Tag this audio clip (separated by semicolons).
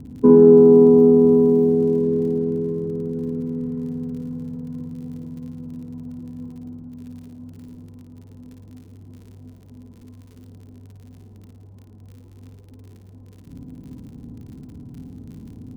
guitar; open-chords; chords; 7th; clean; nylon-guitar; acoustic